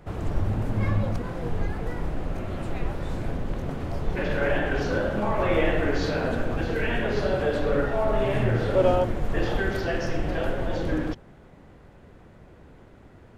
019 denver airport
Walking through the Denver airport, various announcements can be heard.Recorded with Zoom H4 on-board mics.
field-recording, announcement, airport, walking